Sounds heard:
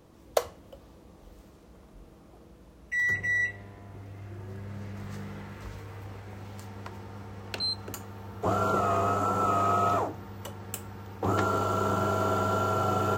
coffee machine, light switch, microwave